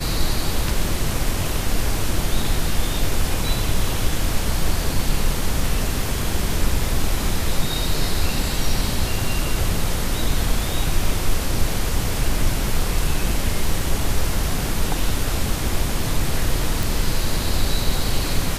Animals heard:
Brown Creeper, Eastern Wood pewee, Pine Warbler